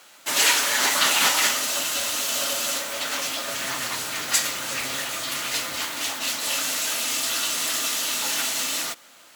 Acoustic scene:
restroom